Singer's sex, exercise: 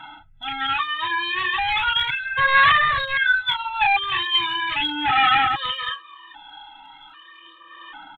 female, scales